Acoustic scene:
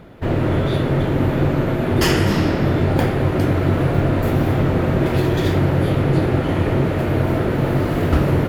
elevator